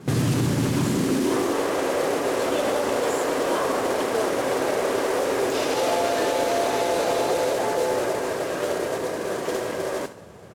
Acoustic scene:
subway